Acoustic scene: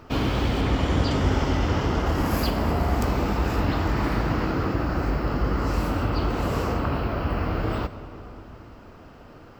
street